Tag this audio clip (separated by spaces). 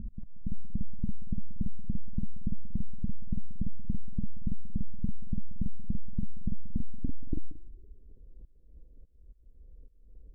abstract click dance digital effect electric electronic freaky future fx glitch ground-loop lo-fi loop noise sci-fi sfx sound soundeffect strange weird